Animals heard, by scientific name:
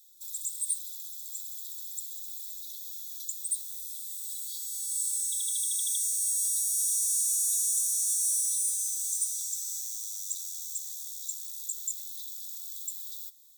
Neotibicen canicularis